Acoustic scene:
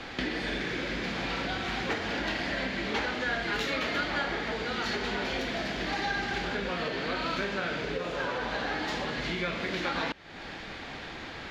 cafe